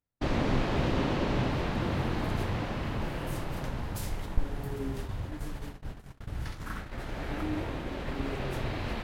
Hotel do Mar 2012-5
Hotel do Mar,Sesimbra, Portugal 19-Aug-2012 23:10, recorded with a Zoom H1, internal mic with standard windscreen.
Ambiance recording.
Everybody seems to have gone to bed now. There is no noise comming from the street or the hotel bar. You can hear me walking away from the recorder in the my room balcony, gettting into the room and closing the door. My wife is in the room watching TV (you can briefly hear the TV when I open the balcony door to go to the room).
ambiance, August, balcony, closing-door, footsteps, hotel, night, Portugal, quiet, sea, Sesimbra, Summer, waves